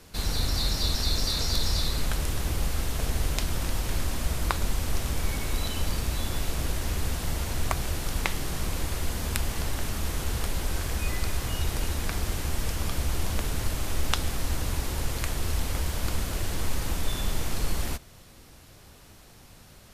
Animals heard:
Hermit Thrush, Ovenbird